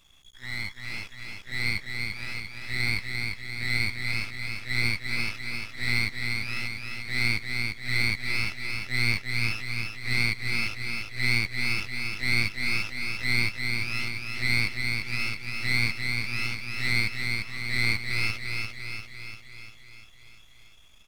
tree frog duett
Two male European tree frogs hidden in a bush, croaking in duett during the mating period,St.Sernin,France 1999.Mono-mic, Dat-Recorder
field-recording, ambient, frog